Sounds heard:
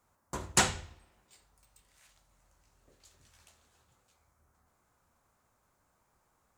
door open close